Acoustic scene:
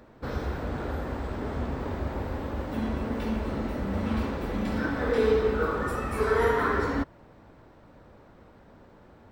subway station